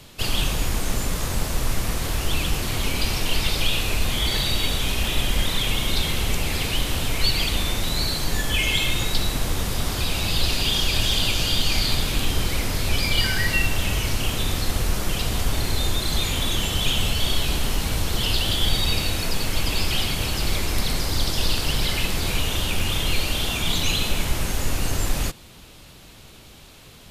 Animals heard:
Black-and-white Warbler, Blackburnian Warbler, Eastern Wood pewee, Ovenbird, Red-eyed Vireo, Rose-breasted Grosbeak, Veery, Wood Thrush